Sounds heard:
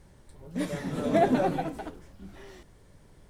laughter, human voice